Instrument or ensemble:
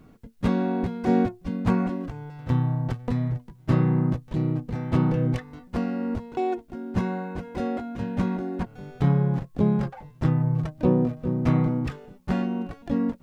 acoustic guitar